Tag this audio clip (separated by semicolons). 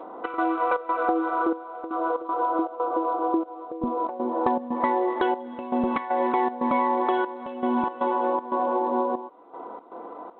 warm; euphoric; spacey; polyphonic; soft; calm; atmospheric; melodic; chillout; chillwave; far; electronica; ambience; distance; pad